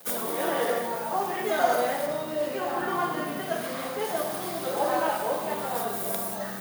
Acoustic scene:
crowded indoor